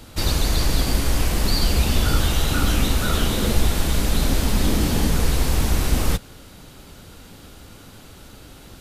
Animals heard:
American Crow, Chestnut-sided Warbler, Eastern Wood pewee, White-throated Sparrow